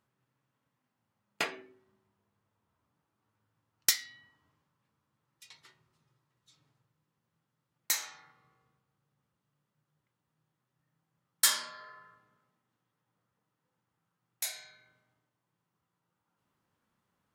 clang metal (hit)
Various metal hits, (clang) with an aluminium strip